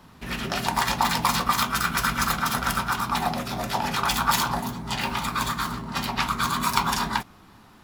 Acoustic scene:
restroom